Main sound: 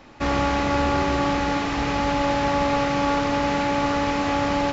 fan